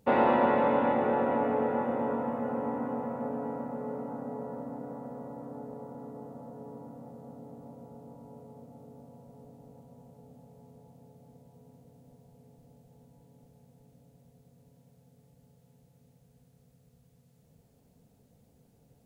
AutoHarp Chord Sweep All 01
Using my fingers, I did a sweep up the chromatic scale on this autoharp. Gives a classic creepy sound. Recorded with an Aphex 207D and a Neumann TLM 103.
All, AutoHarp, Chord, Chromatic, Classic, Creepy, Hit, Horror, Instrument, Musical, Notes, Scale, Scare, Scary, SFX, Strings, Suspense, Sweep, Up